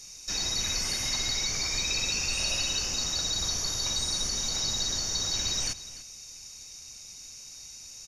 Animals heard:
Buff-breasted Wren, Gray-fronted Dove, Paradise Tanager, Striped Woodcreeper, unidentified bird